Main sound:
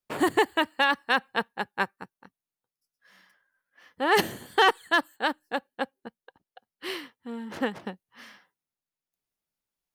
laughter